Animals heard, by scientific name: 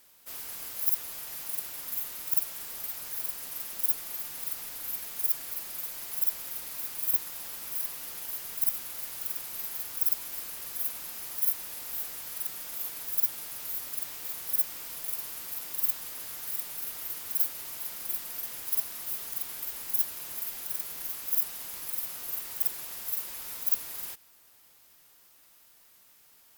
Pholidoptera griseoaptera